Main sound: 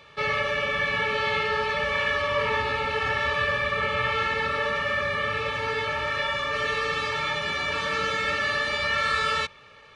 siren